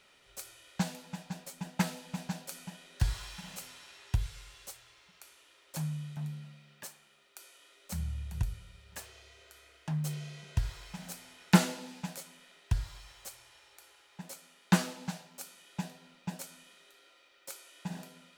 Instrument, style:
drum kit, jazz